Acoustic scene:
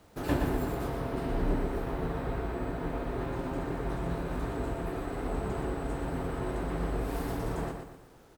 elevator